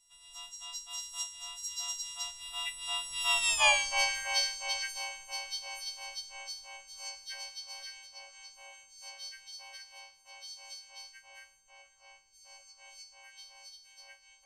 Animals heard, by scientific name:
Boana raniceps, Dendropsophus minutus, Dendropsophus nanus